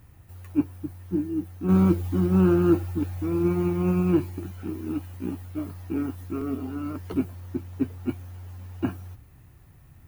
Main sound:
sigh